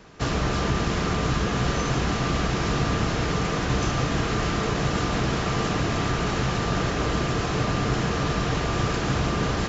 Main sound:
fan